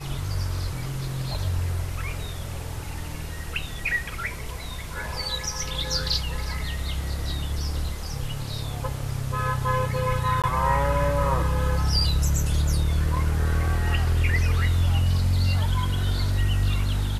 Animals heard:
Common Bulbul, Pale White-eye